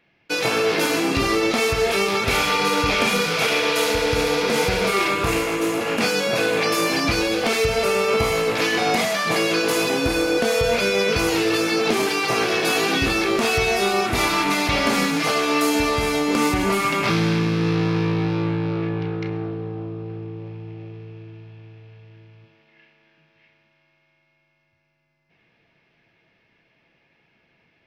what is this
Ableton Live rock garage jam
THis is simple rock-guitar improvisation at home with abletone life. Gnashing guitar riffs and melodic solo part.
Key - A.
Tempo - 81 bpm.